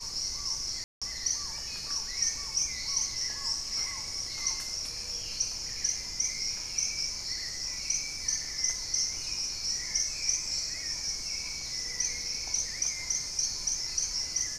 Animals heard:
Black-tailed Trogon, Gray-fronted Dove, Hauxwell's Thrush, Plain-winged Antshrike, unidentified bird